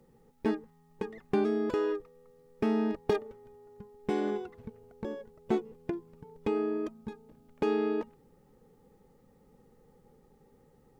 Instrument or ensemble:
acoustic guitar